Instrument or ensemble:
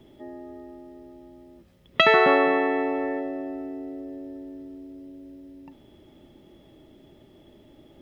electric guitar